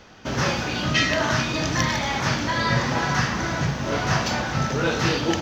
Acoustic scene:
crowded indoor